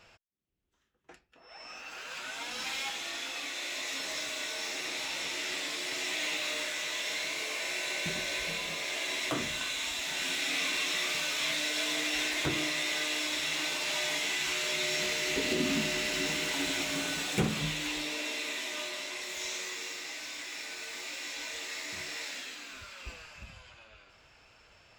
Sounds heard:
toilet flushing, vacuum cleaner